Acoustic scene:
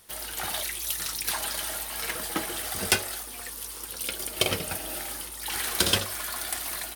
kitchen